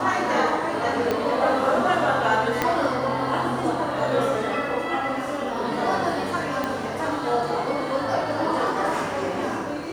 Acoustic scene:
crowded indoor